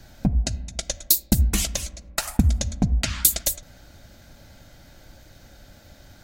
70 bpm drum loop made with Hydrogen
beat, electronic